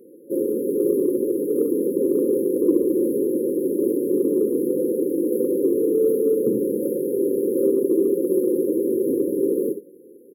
print shop small loud Havana, Cuba 2008